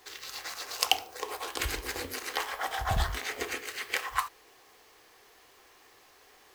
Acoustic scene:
restroom